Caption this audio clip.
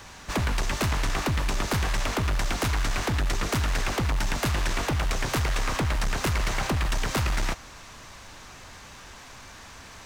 best trance by kris klavenes
did this on keyboard and did the rast on Ableton :)
kris-klavenes, trance, dance, loop, club-rave